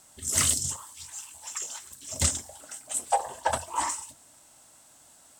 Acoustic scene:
restroom